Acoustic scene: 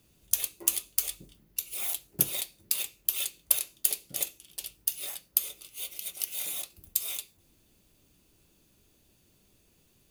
kitchen